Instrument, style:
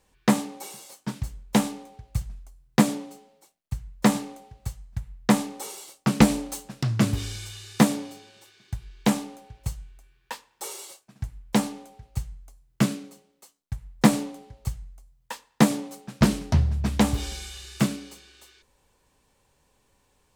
drum kit, soul